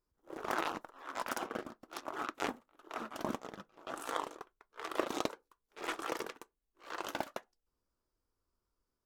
Balloon Scrunch Multiple 2
Recorded as part of a collection of sounds created by manipulating a balloon.
Ballon, Footstep, Leaf, Multiple, Rubber, Stretch